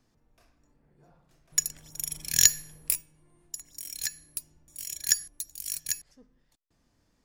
Forbes Project 1 1#06
I was actually scraping a pen against the outside of a glass cup, letting it bounce off the sculpted indents making a jagged sound.
ding, sound, MTC500-M002-s13fine, soundping